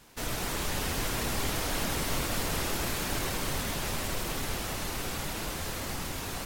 A 10 second pink noise wave generated using Audacity. Brown noise/red noise/random walk noise, is the kind of signal noise produced by Brownian motion, (Discovered by Robert Brown in 1827)